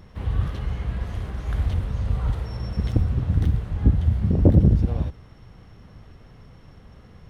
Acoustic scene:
residential area